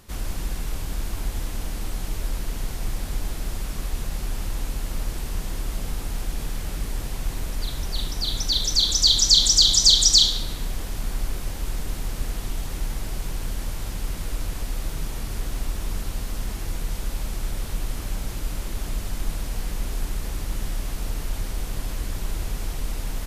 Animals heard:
Ovenbird